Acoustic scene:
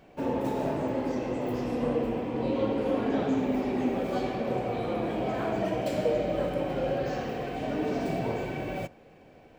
subway station